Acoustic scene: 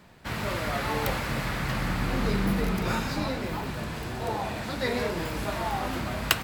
restaurant